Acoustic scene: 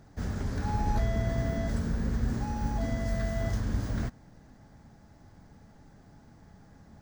bus